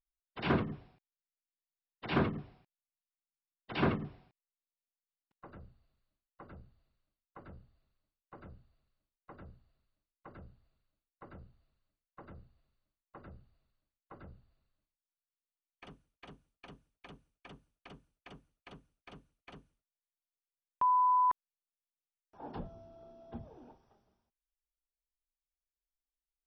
I have used 4 of my edited printer sounds (eps002,005,006 and 011) to create the sound of a robot walking at various paces
Speed of takes:
1: normal
2: 10% faster
3: 20% faster
4: 50% faster
5: 100% faster
6: 10% slower
7: 20% slower
8: 50% slower
Made in Audacity.